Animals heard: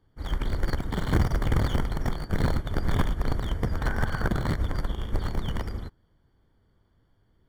Erckel's Francolin, Eurasian Skylark